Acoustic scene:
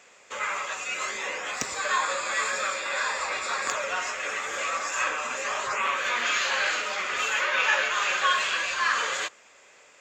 crowded indoor